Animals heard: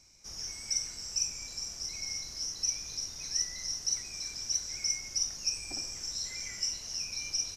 Black-faced Antthrush, Buff-breasted Wren, Hauxwell's Thrush